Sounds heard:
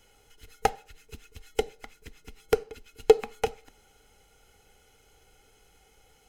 dishes and pots and pans, domestic sounds and home sounds